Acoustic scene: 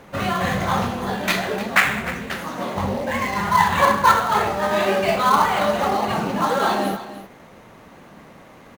crowded indoor